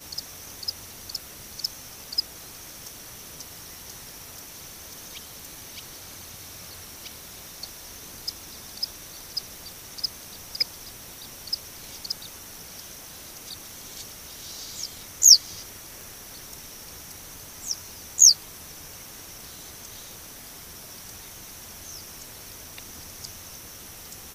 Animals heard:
Western Yellow Wagtail